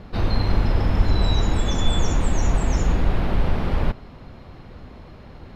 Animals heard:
Black-and-white Warbler, Black-capped Chickadee, Winter Wren